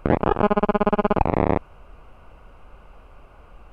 modular love 12
A noisy glitch-type sound made from a sample and hold circuit modulating at audio frequencies. Created with a Nord Modular synthesizer.
beep, click, digital, glitch, noise